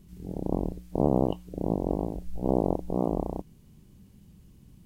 Contact mic edge rubbed against ribbed rubber back texture of a Motorola Moto X.